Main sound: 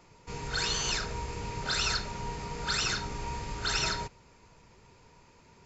slide rail